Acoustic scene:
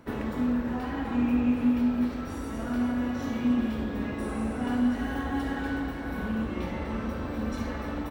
subway station